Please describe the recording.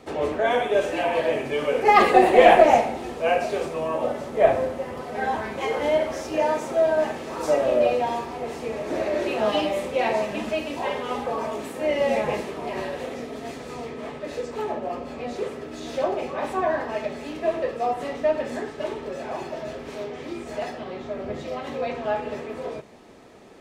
Grill Restaurant 001
This is a small restaurant in a country town. Lots of walla and chatter.
Recorded with: Sound Devices 702T, Sanken CS-1e
ambience, bar, chatter, crowd, deli, grill, people, restaurant, talking, tavern, walla